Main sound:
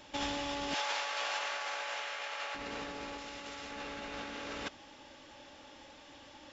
fan